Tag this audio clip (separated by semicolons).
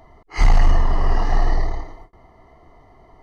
arcade; Speak; troll; fantasy; Voice; RPG; monster; Orc; videogame; Talk; Vocal; game; Voices; low-pitch; indiedev; deep; gamedeveloping; gaming; sfx; indiegamedev; brute; videogames; male; gamedev; games